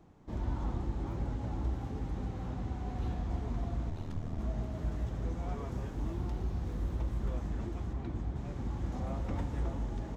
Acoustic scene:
subway